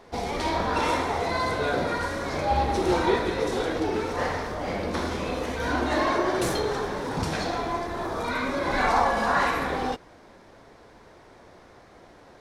01-Osterport WaitingHall
Osterport Station in Copenhagen. Recorded in mono on 31st November 1980 on a Tandberg tape recorder at 3 3/4 ips with a dynamic microphone. Ambient sound from persons and one dog in the waiting hall with some kiosks.
waiting-hall, railway-station, ambience